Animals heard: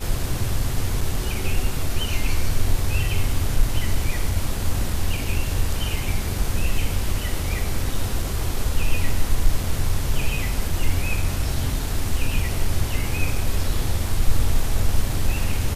American Robin